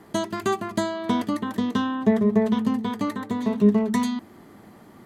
Flamenco loop 23
Nylon string guitar loop. Semi-flamenco style.
plucked, string